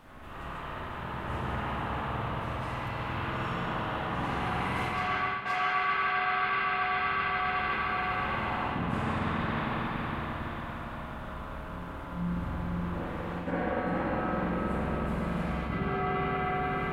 110817-unload one package in kolding
17.08.2011: eighteenth day of ethnographic research about truck drivers culture. Kolding in Denmark. Unload of one package of steel: sound of forklift.